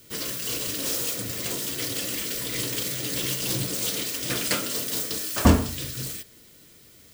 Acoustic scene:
kitchen